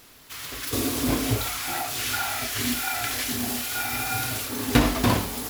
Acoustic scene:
kitchen